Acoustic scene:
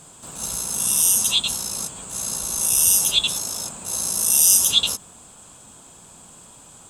park